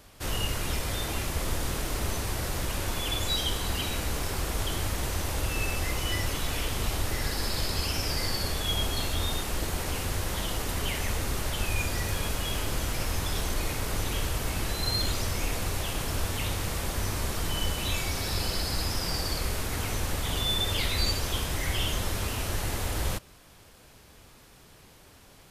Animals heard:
Black-headed Grosbeak, Hermit Thrush, Hermit Warbler, Orange-crowned Warbler, Pacific-slope Flycatcher